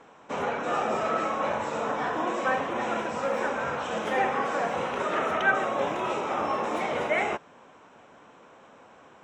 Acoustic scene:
cafe